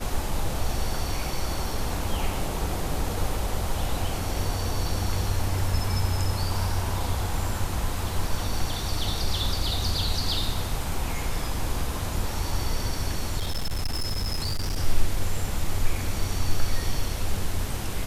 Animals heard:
Black-throated Green Warbler, Dark-eyed Junco, Ovenbird, Veery